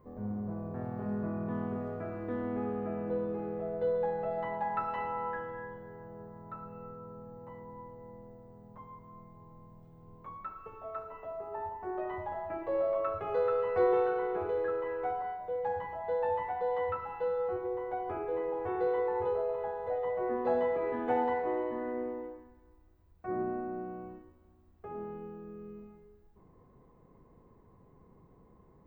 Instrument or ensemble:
solo piano